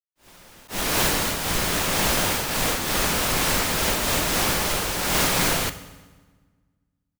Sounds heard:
bowed string instrument, musical instrument, music